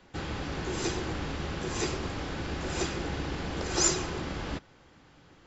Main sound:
slide rail